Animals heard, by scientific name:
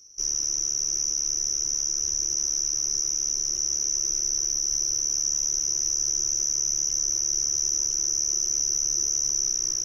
Eunemobius carolinus